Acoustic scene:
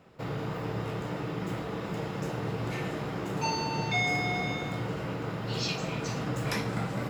elevator